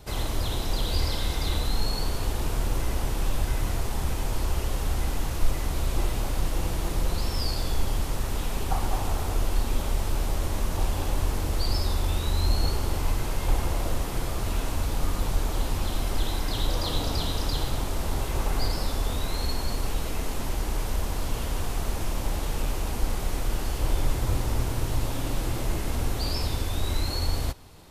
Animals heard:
Eastern Wood pewee, Ovenbird, White-breasted Nuthatch